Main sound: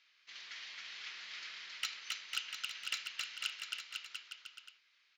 valve